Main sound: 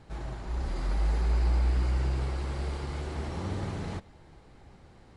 bus